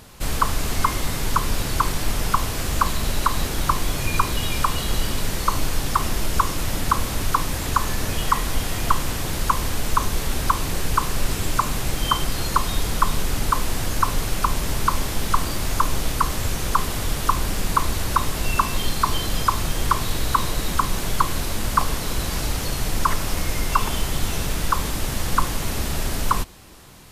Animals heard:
Eastern Chipmunk, Hermit Thrush